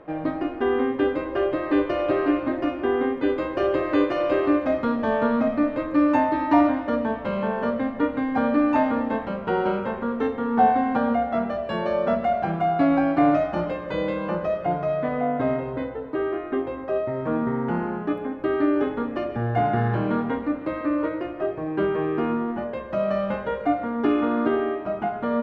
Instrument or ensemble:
solo piano